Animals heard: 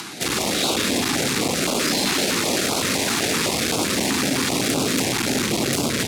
Red-eyed Vireo